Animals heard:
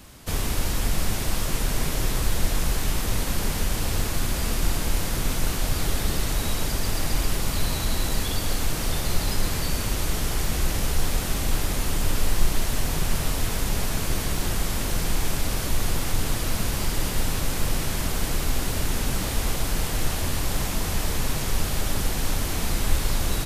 Winter Wren